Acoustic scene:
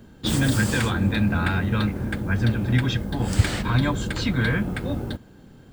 car